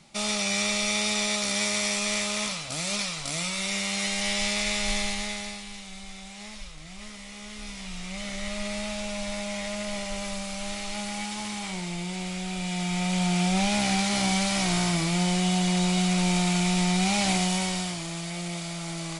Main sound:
chainsaw